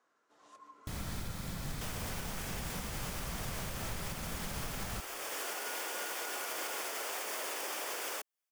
GILLES ELEONORE 2016 2017 WeirdReverse
I took voices that we had on a recording, i added a reverse effect with Audacity and then I took a whistling, i added the same reverse effect and I slowed down the tempo to make the atmosphere even more creepy and weird than it was before.
Description selon Schaeffer
Typologie: V’’
Masse: Groupe Nodal
Timbre harmonique: acéré
Grain: rugueux
Allure: non
Dynamique: abrupte et graduelle
Profil mélodique: glissante
creepy, haunted, horror, scary, sinister, spooky, strange, weird